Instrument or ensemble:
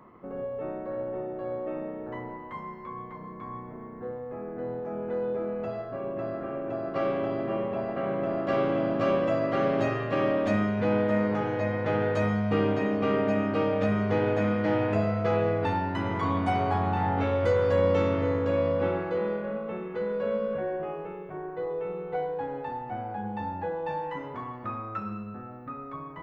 solo piano